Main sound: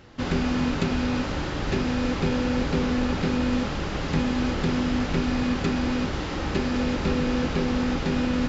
slide rail